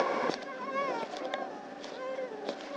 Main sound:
mosquito